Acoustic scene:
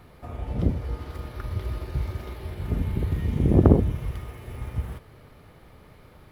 residential area